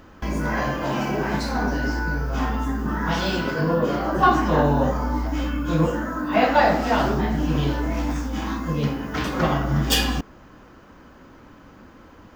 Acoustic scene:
crowded indoor